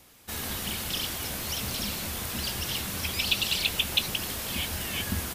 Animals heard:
African Thrush, Golden-breasted Starling